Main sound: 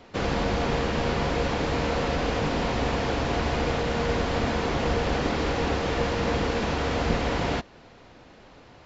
fan